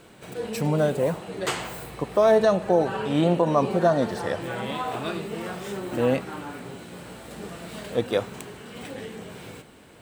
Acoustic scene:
restaurant